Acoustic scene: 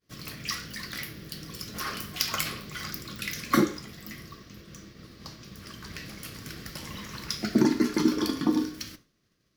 restroom